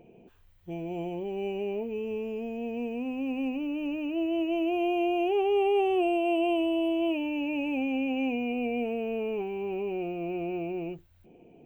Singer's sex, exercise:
male, scales